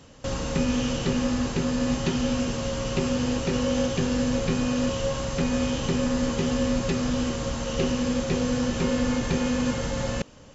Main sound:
slide rail